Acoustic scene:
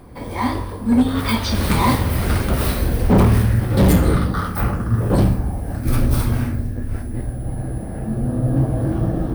elevator